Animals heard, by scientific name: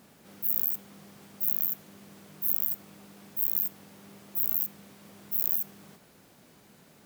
Uromenus elegans